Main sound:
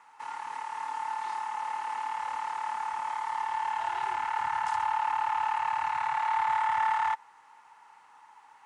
insect buzz